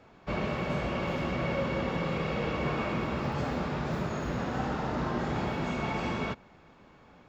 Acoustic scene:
subway station